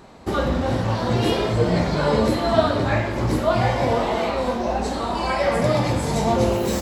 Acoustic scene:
cafe